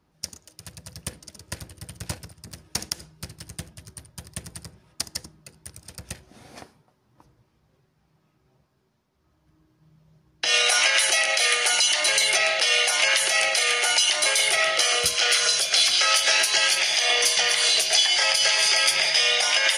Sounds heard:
keyboard typing, phone ringing